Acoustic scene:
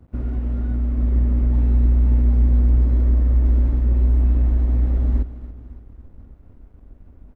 car